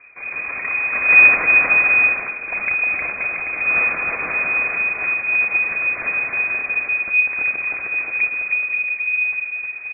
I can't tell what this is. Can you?
Taking out the trash